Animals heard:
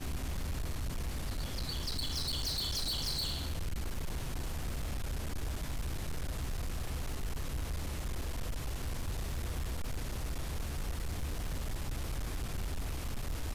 Black-throated Green Warbler, Ovenbird